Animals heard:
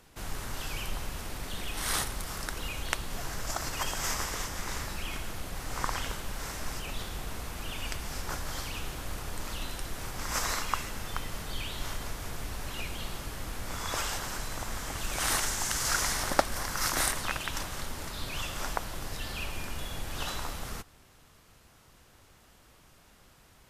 Hermit Thrush, Red-eyed Vireo